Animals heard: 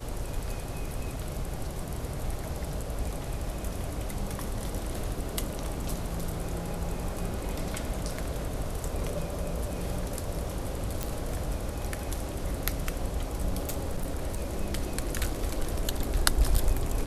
Tufted Titmouse